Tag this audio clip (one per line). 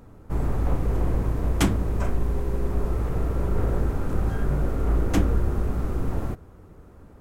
Field-Recording
Finland
Finnish-Broadcasting-Company
Luonto
Nature
Soundfx
Suomi
Tehosteet
Tuuli
Tuulimylly
Wind
Windmill
Yle
Yleisradio